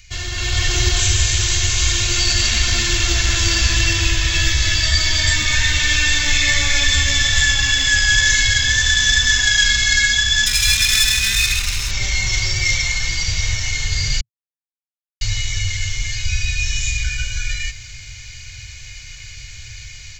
Incoming Train using brakes
Incoming Train With fade in and out at the beginning and end.